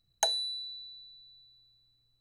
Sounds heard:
marimba and xylophone, mallet percussion, percussion, musical instrument, music